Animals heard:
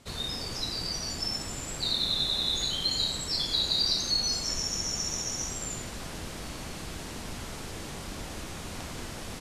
Winter Wren